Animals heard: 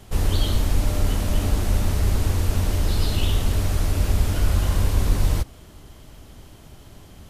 Red Crossbill, Red-eyed Vireo, Wild Turkey